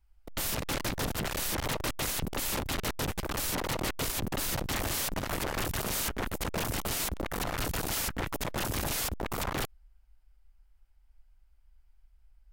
Weird Resonance Turntable-ish Breakbeat Thing
cool, break-beat, whoa, turntable, ok-wut, weird